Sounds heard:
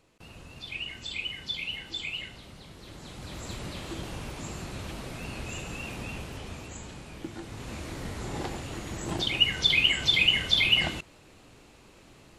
chirp and tweet, bird vocalization and bird call and bird song, bird, wild animals, animal